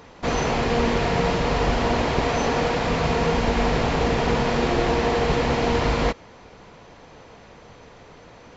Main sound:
fan